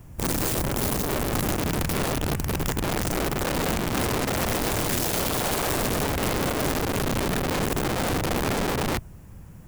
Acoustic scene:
bus